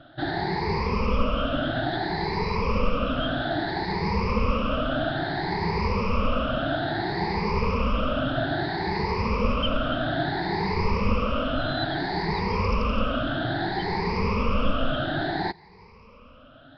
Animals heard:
White-crowned Sparrow, unidentified bird